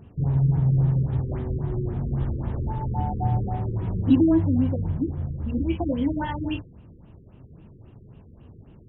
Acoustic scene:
bus